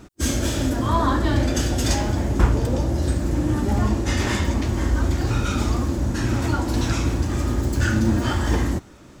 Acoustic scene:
restaurant